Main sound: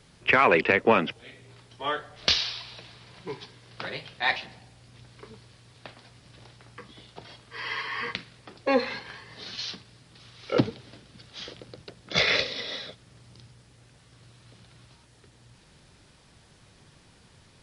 crying